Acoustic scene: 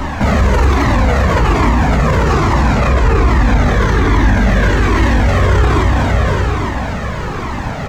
street